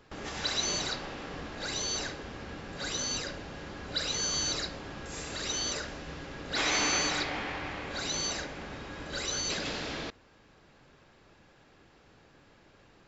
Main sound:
slide rail